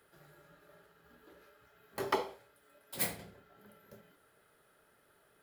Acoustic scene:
restroom